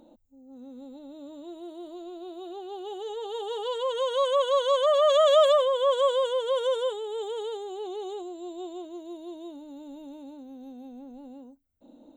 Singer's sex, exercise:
female, scales